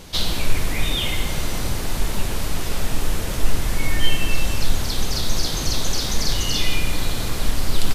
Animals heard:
Ovenbird, Rose-breasted Grosbeak, Wood Thrush